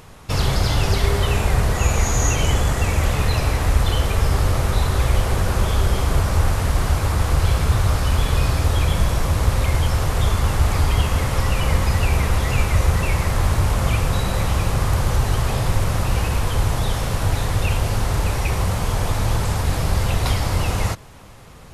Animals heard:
Blue-winged Warbler, Gray Catbird, Northern Cardinal, Ovenbird